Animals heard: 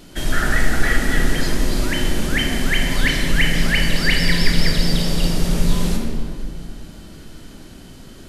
Erckel's Francolin, Hawaii Amakihi, Northern Cardinal